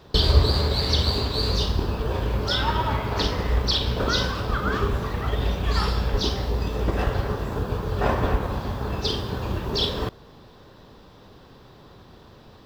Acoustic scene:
residential area